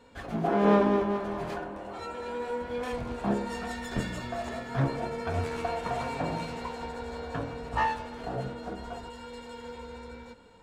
Electroacustic bass played with bow and using a third bridge